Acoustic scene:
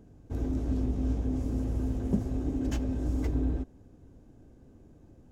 bus